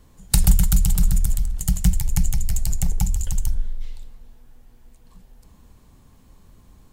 Typing On Keyboard
Typing on an Apple keyboard.
apple, buttons, clicking, computer, keyboard, keys, mouse, typing